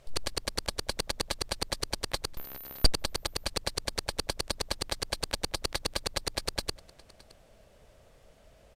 Instant IDM (intelletangent What)
just-plain-mental, murderbreak, experimental, coleco, bending, circuit-bent, rythmic-distortion, glitch, core